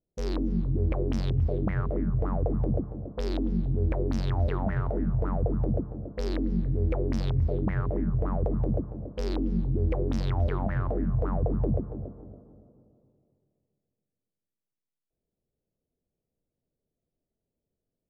Dark, acidic drum & bass bassline variations with beats at 160BPM